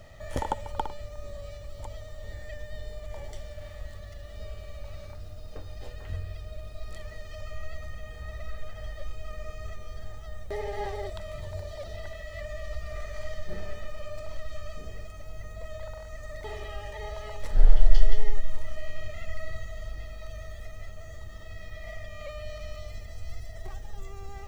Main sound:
mosquito